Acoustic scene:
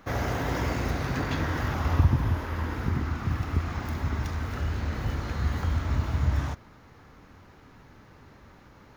street